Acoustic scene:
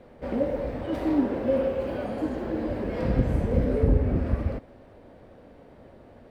crowded indoor